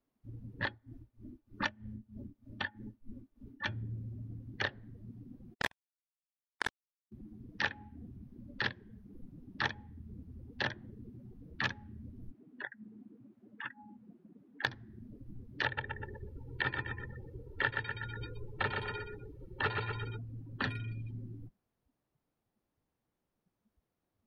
Timex analog office clock, rear perspective, more pronounced mechanical ticks with occasional second hand vibration
Recorded in mono 44.1/16 from an Earthworks SR69 into a Zoom H4n, trimmed with a bit of gain boost and a bit of noise filtering